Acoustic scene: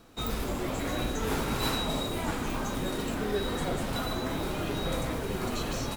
subway station